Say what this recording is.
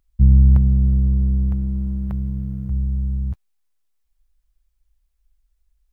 Acid one-shot created by remixing the sounds of